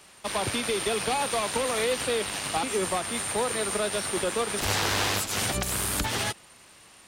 radio sound
Radio tuning sound on AM frequency.
am, dial, hiss, radio, scan, sound, stations, sweep, tuning, tunning